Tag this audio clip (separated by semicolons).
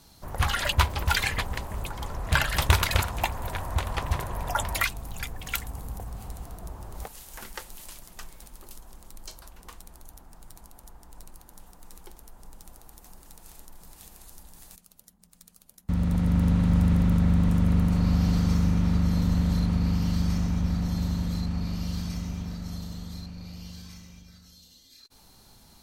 wispelberg; belgium